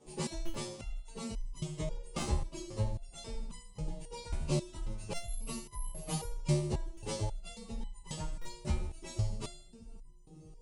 Just a groove with some hand-drums in the mix.